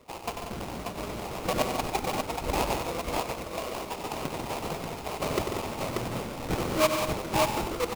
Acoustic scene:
cafe